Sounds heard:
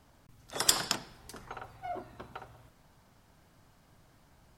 squeak